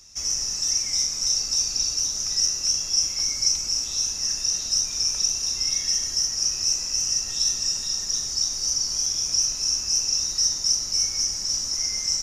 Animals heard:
Black-faced Antthrush, Golden-crowned Spadebill, Hauxwell's Thrush, Piratic Flycatcher